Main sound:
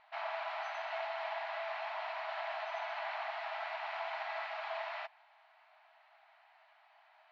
fan